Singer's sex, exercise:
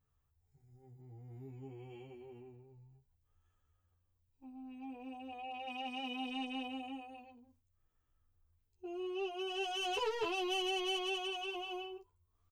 male, long tones